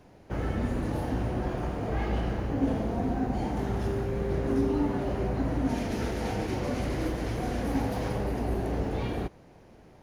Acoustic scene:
crowded indoor